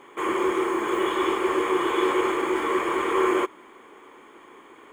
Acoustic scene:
car